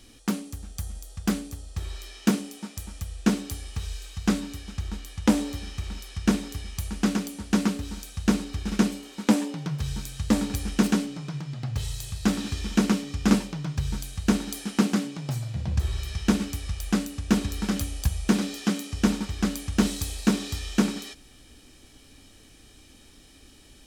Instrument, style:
drum kit, rock